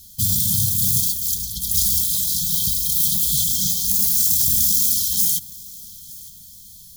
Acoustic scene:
kitchen